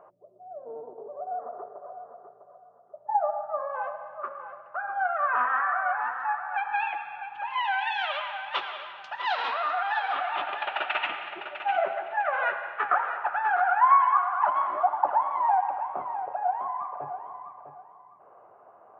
Dolphin Song 2
This is a lightly processed version of my latest sound, Dolphin Song 1. I added a little echo, reverb, and eq to bring out that underwater/dolphin sound a little. Enjoy.